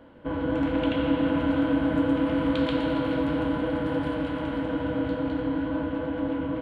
Abadoned Nuclear Factory